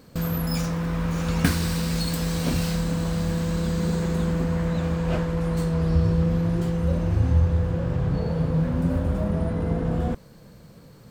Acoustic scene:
bus